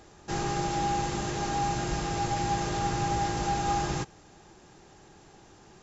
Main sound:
valve